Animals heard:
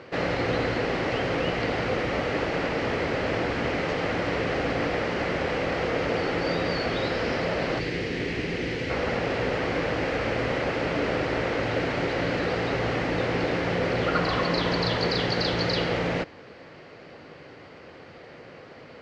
American Goldfinch, Black-throated Green Warbler, Ovenbird, Wild Turkey